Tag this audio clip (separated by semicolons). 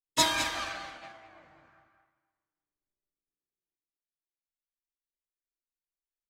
Metal; Korg; NX5R; Stab